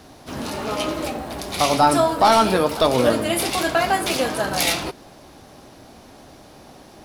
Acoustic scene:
cafe